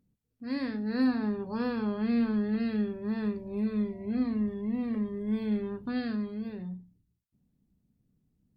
cute munching
may be useful for some character enjoying his meal